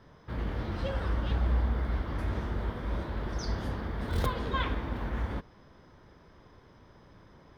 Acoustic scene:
residential area